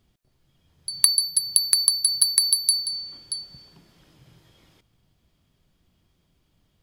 Large Glass Bell
A beautiful Glass Bell
Beautiful, Glass